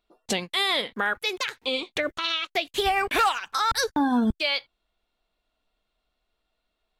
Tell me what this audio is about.
(The Po-33 splits one sound file into a kit of 16 sounds. Hence why a sample pack /kit as a single sound like this is appreciated)
I wanted to do a sort of vocal chop in a melodic way where each sound would fit in accordance to the Po's minor scale. So pad 5 would be a note of "A", pad 6 a "B" etc... So vocals could be played like a piano but having different core sounds/sample.
The kit was supposed to be in Aminor. But this project failed miserably so this is just a random vocal kit :'(
Sounds used in order of play:
Some processing was done to normalise and there may be some autotune on some samples.
Hope you enjoy :)